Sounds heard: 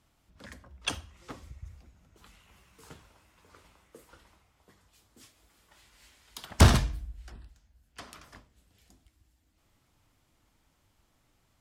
door open close, footsteps, window open close